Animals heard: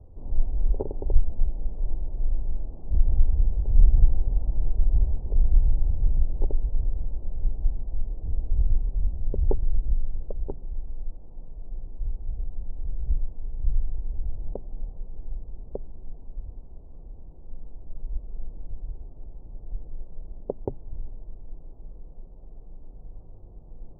Erckel's Francolin, Eurasian Skylark